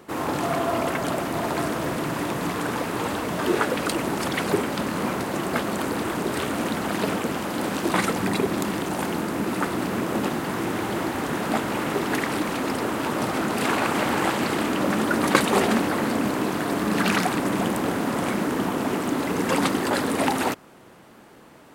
Recording of a pier in Vado Ligure (Italy), during a windy night.